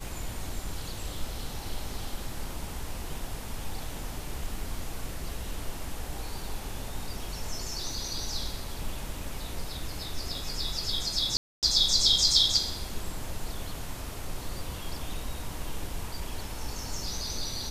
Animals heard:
Blackburnian Warbler, Chestnut-sided Warbler, Eastern Wood pewee, Ovenbird, Red-eyed Vireo